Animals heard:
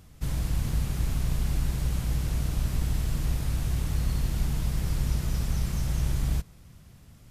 Black-throated Green Warbler, Blackburnian Warbler